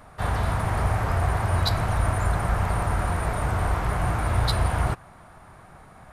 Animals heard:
Black-capped Chickadee, Red-winged Blackbird, Tufted Titmouse